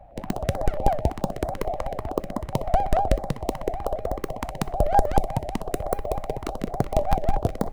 synthetic, cricket-like sounds/atmo made with my reaktor-ensemble "RmCricket"